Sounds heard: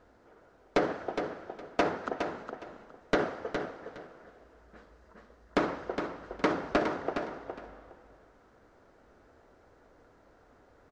fireworks, explosion